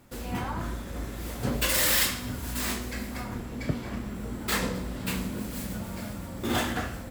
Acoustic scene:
cafe